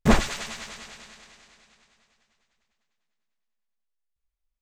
microphone + VST plugins
effect, sfx, sound, fx